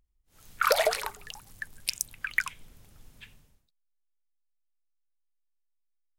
Splasing water in lake
Zoom H4N Pro + accusonus Noise Remover